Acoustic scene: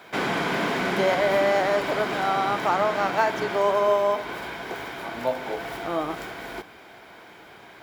subway station